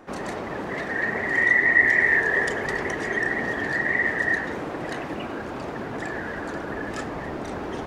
Recorded in Watchet harbour in Somerset, UK, a few hours before a huge storm hit the little town. The wind is whistling through the rigging on the masts of the boats in the harbour, producing an eerie whine. Recorded with an Sennheiser ME-66. Mono.